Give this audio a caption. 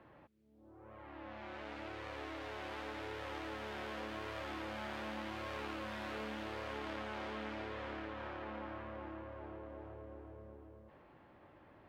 c#aflat-PulseLongADSR
Pulse/Swell made with Juno-60 Syntehsizer